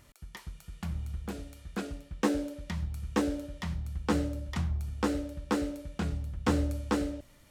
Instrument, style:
drum kit, punk